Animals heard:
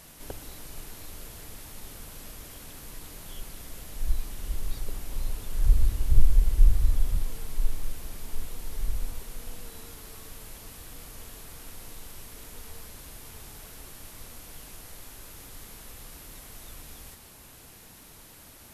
Eurasian Skylark, Hawaii Amakihi, Warbling White-eye